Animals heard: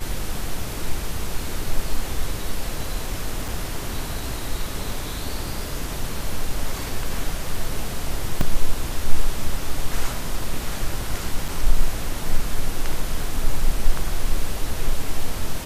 Black-throated Blue Warbler, Winter Wren